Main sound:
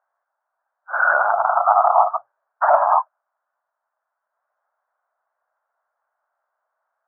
laughter